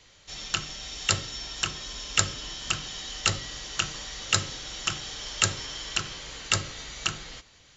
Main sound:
valve